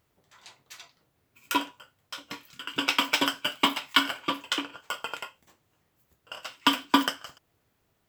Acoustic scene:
kitchen